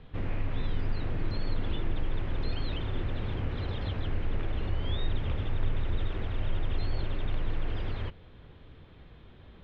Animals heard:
Hawaii Amakihi, Warbling White-eye